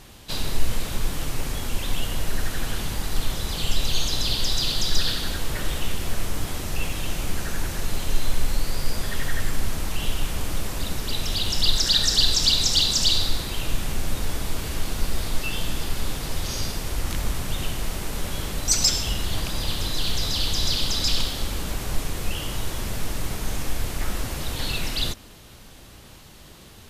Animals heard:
American Robin, Black-throated Blue Warbler, Ovenbird, Red-eyed Vireo, Wood Thrush